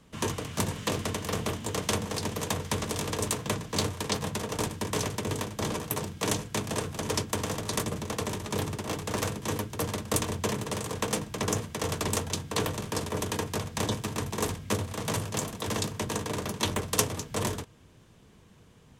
Rain on Sheet Metal 4
4 of 5. Close mic'd raindrops on a window air conditioner. Narrow stereo image. Some distant street noise. Try layering all five or panning them to surround channels.
car, Rain, sheet-metal